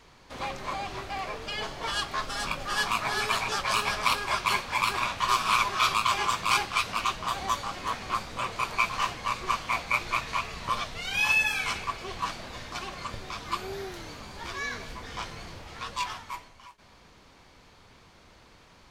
Flamenco de Cuba 01
Calls of a small group of American Flamingo (Flamenco de Cuba, scientific name: Phoenicopterus ruber) and ambient sounds of the zoo.
animals, Barcelona, Birds, field-recording, Flamenco, Spain, Zoo, ZooSonor